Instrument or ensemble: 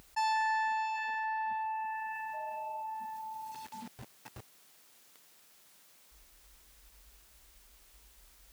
harpsichord